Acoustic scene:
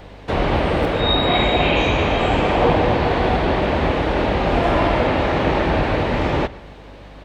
subway station